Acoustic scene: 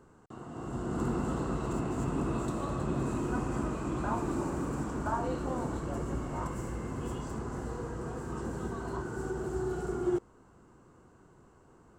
subway